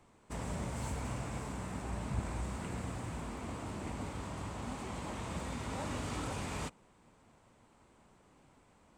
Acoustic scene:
street